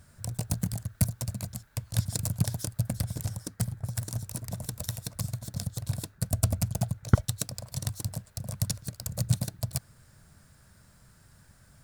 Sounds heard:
computer keyboard, typing, domestic sounds and home sounds